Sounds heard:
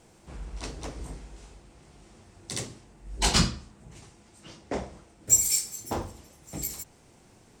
door open close, footsteps, keychain